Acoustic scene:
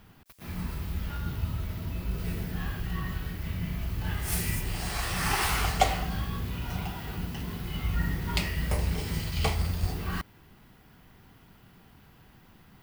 elevator